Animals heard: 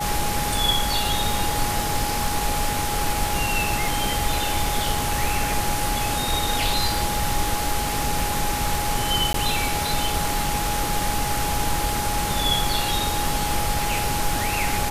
Hermit Thrush